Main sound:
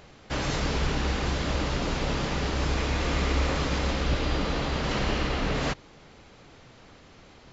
fan